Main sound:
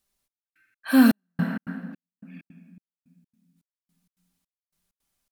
sigh